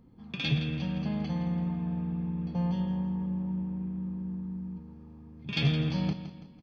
Clean Guitar #28 - Celtic Vibe
Acoustic, Acoustic-Guitar, Background, Calm, Celtic, Chill, Chords, Cinematic, Clean, Electric, Electric-Guitar, Fantasy, Film, Game, Guitar, Instrumental, Medieval, Melancholic, Melody, Minimal, Mood, Movie, Music, Slow, Solo, Solo-Guitar, Soundtrack, Vibe